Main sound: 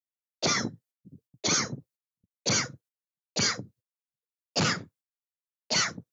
cough